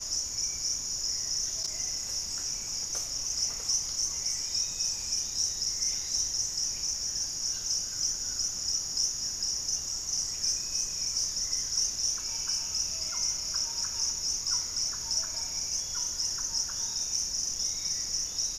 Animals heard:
Collared Trogon, Dusky-capped Flycatcher, Hauxwell's Thrush, Plumbeous Pigeon, Thrush-like Wren, Yellow-margined Flycatcher, unidentified bird